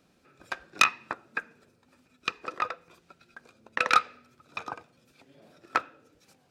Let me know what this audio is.
Wooden Blocks
There were loose wooden floorboards so I wondered what sound they would make when banged together
Recorded on the Zoom H6